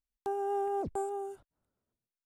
Female Vocal Glitch 2
Short samples, vocal with effect
effect, female-vocal, glitch, voice